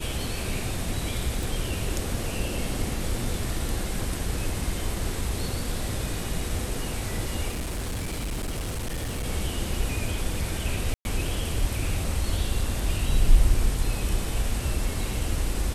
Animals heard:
Eastern Wood-Pewee, Scarlet Tanager, unidentified bird